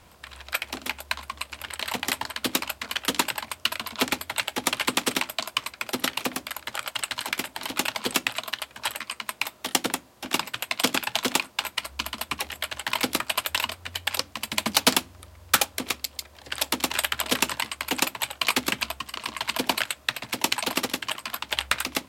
Me typing at my natural speed (quite fast I think) on my Macintosh USB keyboard. Has softer clicks than most large keyboards.
Recorded with a GL-2 internal microphone.
household, clicking, clacking, type, clack, tap, computer, click, keyboard, typing